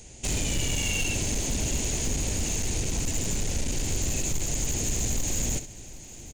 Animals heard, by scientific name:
Physalaemus albonotatus